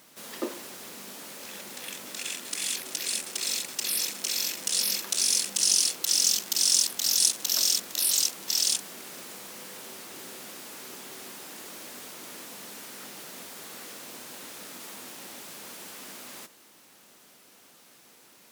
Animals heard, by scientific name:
Chorthippus mollis